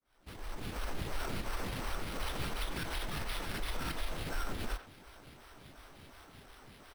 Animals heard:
American Crow, Ovenbird